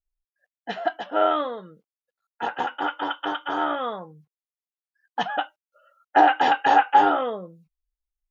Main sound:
throat clearing